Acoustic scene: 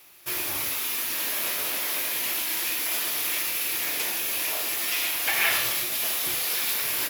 restroom